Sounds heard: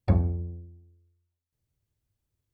bowed string instrument, musical instrument, music